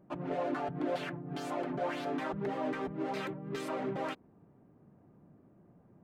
vintage synth 01-01-03 110 bpm
some loop with a vintage synth
synth, vintage, loop